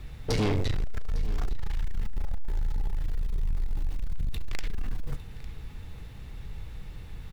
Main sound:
mosquito